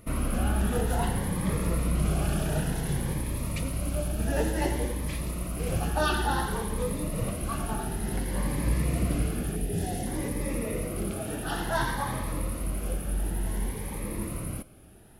street crickets 120711
12.07.2011: about 22.20. Maleckiego street in Poznan/Poland. ambience of the quite narrow street of 4-5 floor old tenements. sound of crickets, passing by boys who laugh, drone of cars on cobbled road.